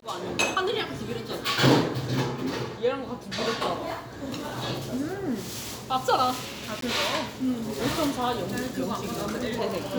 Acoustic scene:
restaurant